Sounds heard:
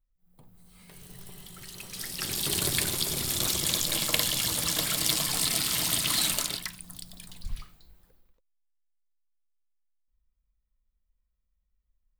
sink (filling or washing), water tap and faucet, domestic sounds and home sounds